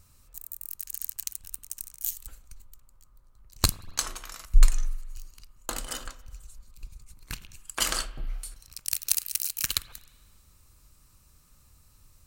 Rubbing and breaking apart legos.
crunching, legos, plastic